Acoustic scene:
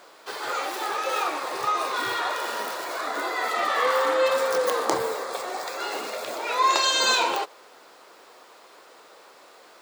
residential area